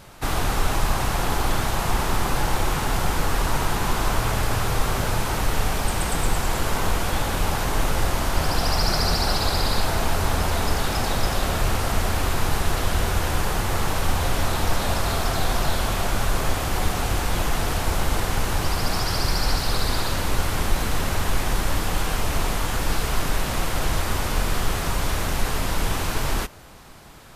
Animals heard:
Ovenbird, Pine Warbler